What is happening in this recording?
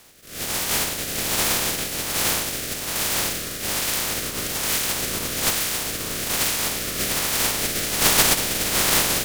100731-GCSR-playaprc-1
Beach atmosphere
Noontime wide-angle atmo of the Playa de Puerto Rico on Gran Canaria, lots of bathers, surf and the occasional boat in the background.
Recorded with a Zoom H2 with the mics set at 90° dispersion.
This sample is part of the sample-set "GranCan" featuring atmos from the island of Gran Canaria.